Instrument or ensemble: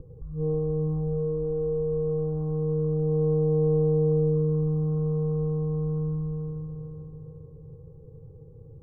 clarinet in bb